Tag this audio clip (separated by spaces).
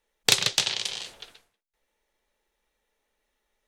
misc noise dice ambient